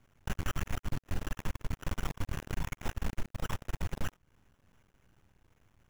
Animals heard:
Red-eyed Vireo